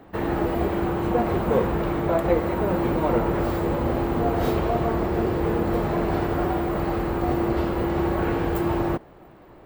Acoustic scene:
crowded indoor